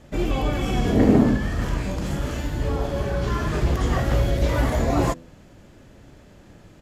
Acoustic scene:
restaurant